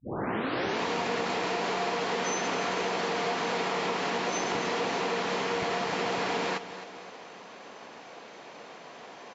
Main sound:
fan